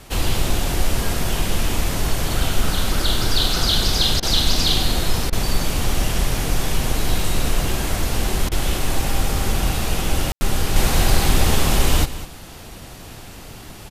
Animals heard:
Ovenbird, Winter Wren